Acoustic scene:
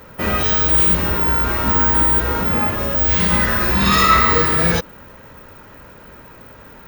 restaurant